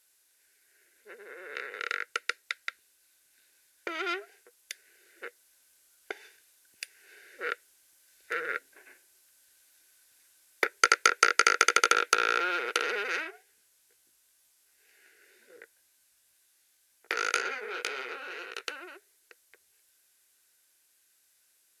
chair squeek
A chair squeaking